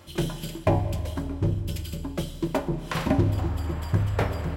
Loop Jungle War Drums 03
A music loop to be used in fast paced games with tons of action for creating an adrenaline rush and somewhat adaptive musical experience.
gamedev, videogame, war, battle, videogames, music